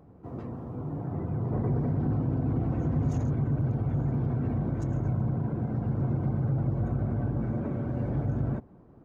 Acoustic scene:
bus